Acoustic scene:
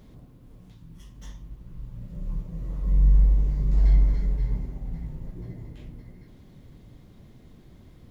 elevator